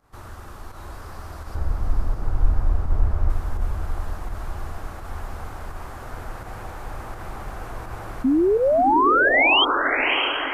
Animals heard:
Black-throated Blue Warbler